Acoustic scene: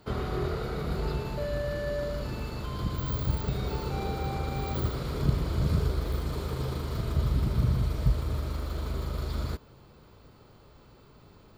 residential area